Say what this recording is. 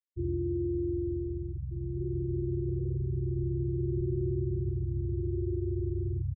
Resonant Metallic Drone
A slowly evolving, resonant, metallic drone, derived from recordings of struck metal pipes, processed with granular synthesis and time stretching.
ambient, drone, evolving, granular, metallic, resonant, smooth, soundscape, space